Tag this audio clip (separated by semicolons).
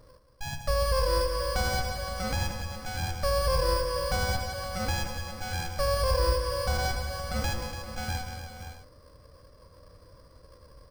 sweet; gentle